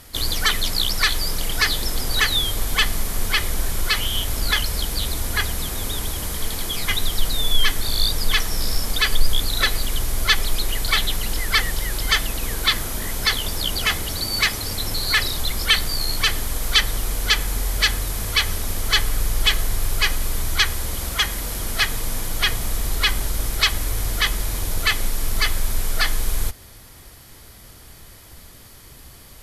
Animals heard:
Erckel's Francolin, Eurasian Skylark